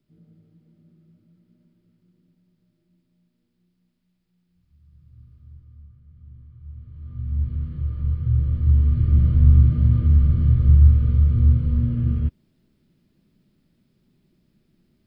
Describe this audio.
Made by processing the sound of a metal bowl filled with water. This one takes a little while to get going, so give it a chance if you are previewing it. Recording chain: Rode NT4 - Edirol R44.